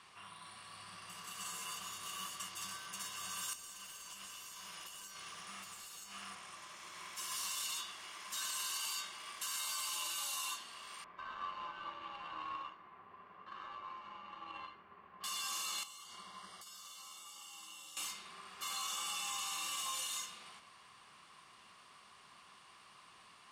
Metal disc grinder cutting concrete recorded outdoors, from a 3 meters (9ft) distance.
Zoom H6
XY stock microphones